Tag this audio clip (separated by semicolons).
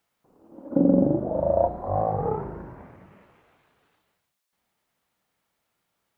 slow; horror; beast; growl; monster; scary; creature; roar; deep; growling; bass